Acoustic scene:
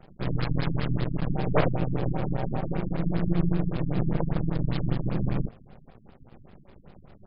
elevator